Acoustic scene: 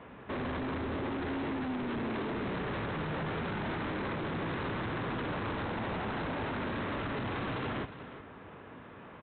street